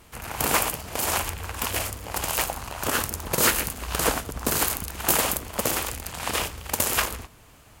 One of those accidental recordings, I was walking around recording bees in my back garden. Recording chain: AT3032 microphones - Sound Devices MixPre - Edirol R09HR